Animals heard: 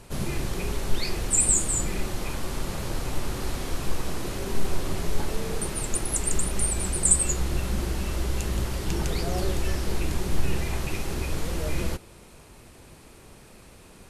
Chestnut-capped Brushfinch